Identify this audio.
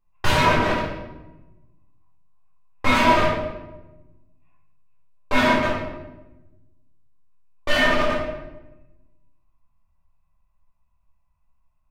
Heavy Steel Pipe 01 Signal Cuts
The file name itself is labeled with the preset I used.
Original Clip > Trash 2.
cinematic, clang, clank, distortion, drop, hit, horror, impact, industrial, metal, metallic, metal-pipe, percussion, ping, resonance, ringing, scary, sci-fi, smash, steel, steel-pipe, strike, sustained